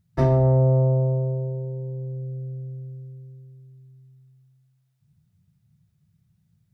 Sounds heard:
bowed string instrument, musical instrument, music